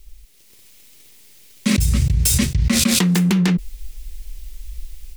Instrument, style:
drum kit, funk